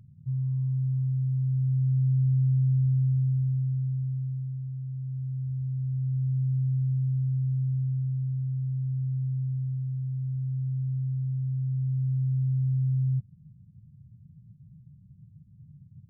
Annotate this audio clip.
created with synthesizer